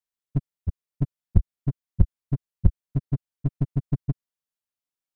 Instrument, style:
drum kit, rock